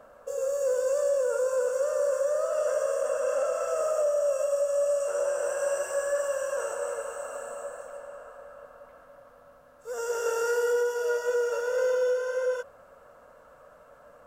My rendition of a moaning wraith.
Creepy, Ghost, Halloween, Horror, Moaning, Scary, Spooky, Wraith